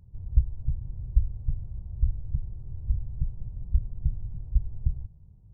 Sonido grabado con micrófono shure PGA 48 con phantom power y una interfaz Behringer Uphoria UMC202HD, micrófono colocado directamente sobre el pecho y aislado con telas para intentar minimizar el ruido ambiental.
Editado en Ardour donde se le aplico un filtro pasa bajas para eliminar el ruido mismo del micrófono y un ecualizador para fortalecer las frecuencias significativas del audio.
cardiaco, corazon, Heart, heartbeat